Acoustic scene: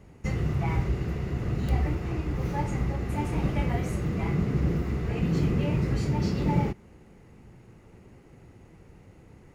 subway